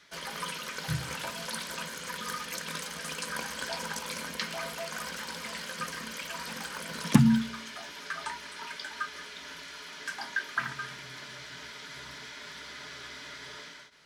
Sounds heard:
door open close, toilet flushing